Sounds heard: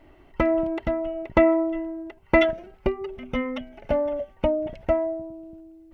plucked string instrument, musical instrument, music